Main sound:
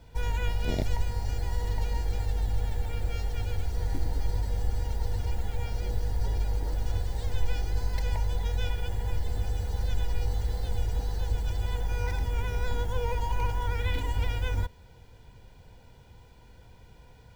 mosquito